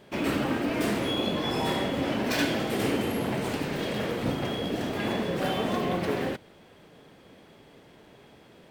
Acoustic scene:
subway station